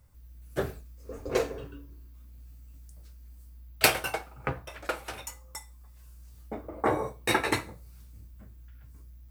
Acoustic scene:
kitchen